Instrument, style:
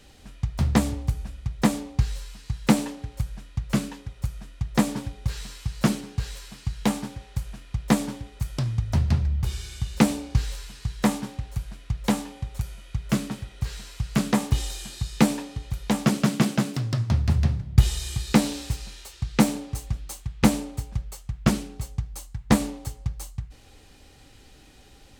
drum kit, rock